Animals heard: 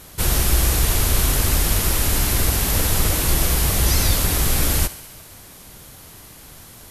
Hawaii Amakihi